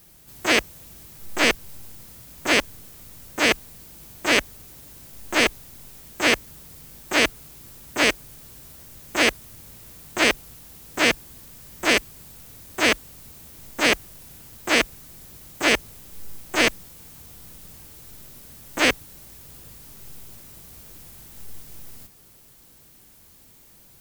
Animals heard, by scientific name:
Poecilimon luschani